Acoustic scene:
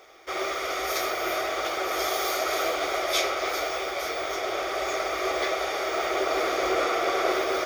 bus